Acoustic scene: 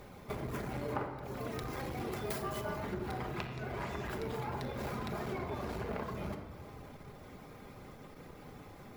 crowded indoor